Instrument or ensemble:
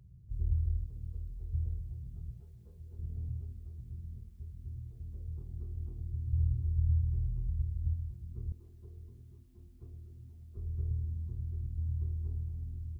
bass drum